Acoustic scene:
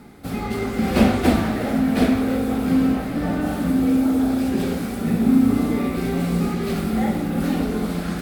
cafe